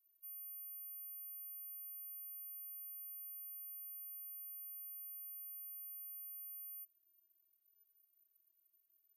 A high pitch ear ringing noise I generated for a project.
high-pitch, Noise